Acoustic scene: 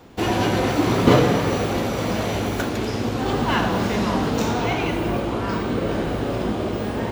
cafe